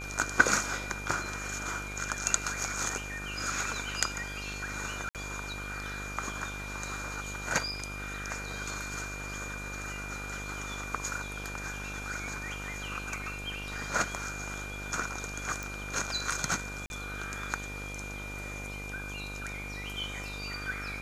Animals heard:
Apapane, Iiwi, Omao, Red-billed Leiothrix